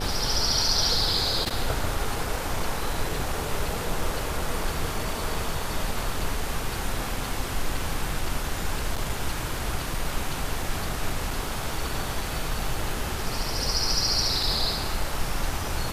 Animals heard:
Black-throated Green Warbler, Dark-eyed Junco, Ovenbird, Pine Warbler